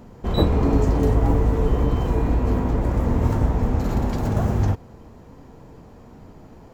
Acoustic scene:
bus